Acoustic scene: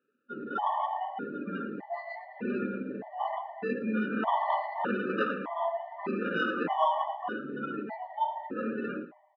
restaurant